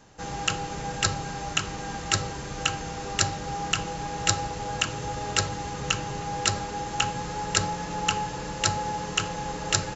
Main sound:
valve